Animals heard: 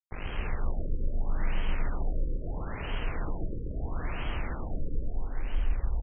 Hawaii Amakihi